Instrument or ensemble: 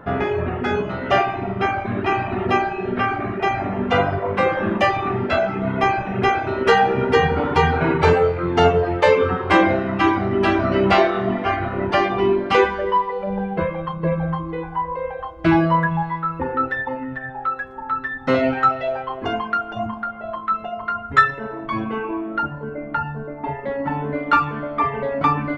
solo piano